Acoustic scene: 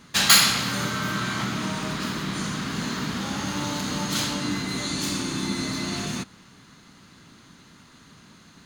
restaurant